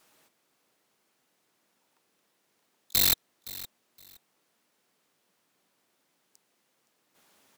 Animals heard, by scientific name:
Eugryllodes pipiens